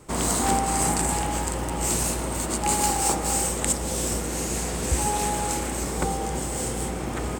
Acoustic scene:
subway station